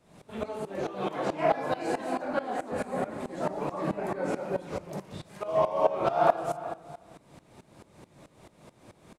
22.03.2016: around 1.00 p.m. at the Oskar Kolberg Institute in Poznań (Poland). The jubelee of 90 birthday of professor Bogusław Linette (musicologist and ethnographer). Paricipants of the event are singing two traditional Polish songs - "Sto lat" and "Niech mu gwiazdka pomyślności". "Sto lat" (One Hundred Years) is a traditional Polish song that is sung to express good wishes, good health and long life to a person. It is also a common way of wishing someone a happy birthday in Polish. The song's author and exact origin are unattributed. The song is sung both at informal gatherings (such as birthdays or name days) or at formal events, such as weddings. Frequently, the song "Niech im gwiazdka pomyślności" will be sung afterwards, excluding kids' parties, as the song makes reference to alcohol consumption. The song serves the equivalent function of "Happy Birthday To You" or "For He's a Jolly Good Fellow".
lYRICS:
Sto lat, sto lat,
Niech żyje, żyje nam.
Sto lat, sto lat,